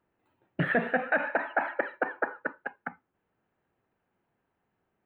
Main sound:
laughter